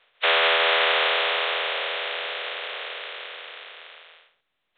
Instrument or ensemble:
harpsichord